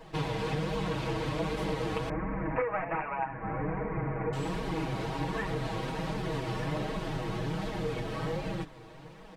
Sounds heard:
subway and metro and underground, rail transport, vehicle